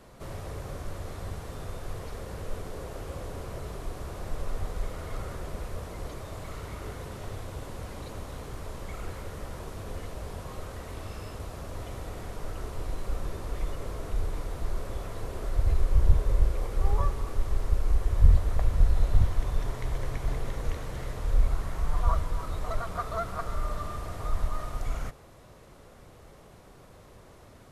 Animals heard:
Canada Goose, Red-bellied Woodpecker, Red-winged Blackbird